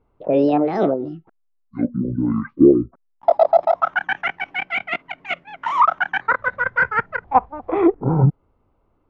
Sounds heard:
laughter, human voice